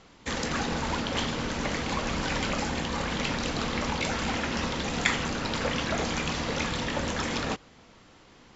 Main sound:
pump